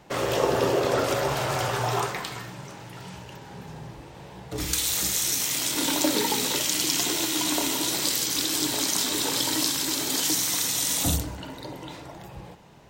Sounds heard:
running water, toilet flushing